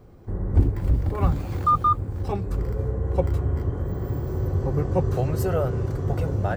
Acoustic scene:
car